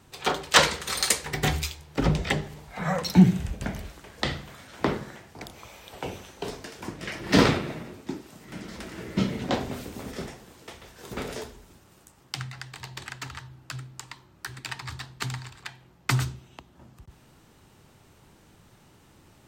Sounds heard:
door open close, footsteps, keyboard typing, keychain